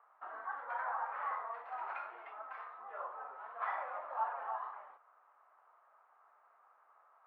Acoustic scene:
restaurant